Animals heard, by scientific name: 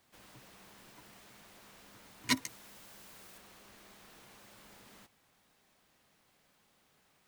Incertana incerta